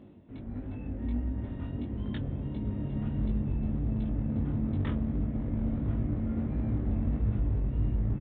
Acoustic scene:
car